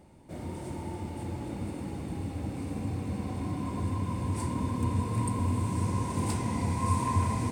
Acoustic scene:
subway station